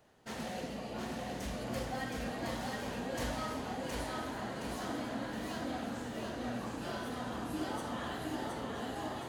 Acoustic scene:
crowded indoor